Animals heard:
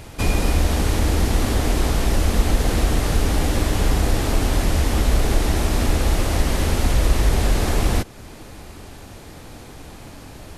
Blue Jay